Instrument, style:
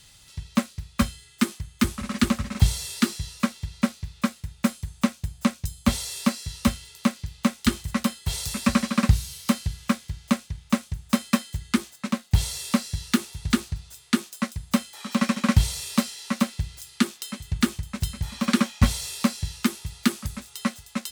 drum kit, soul